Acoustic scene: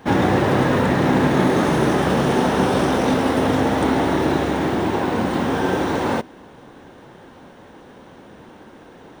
street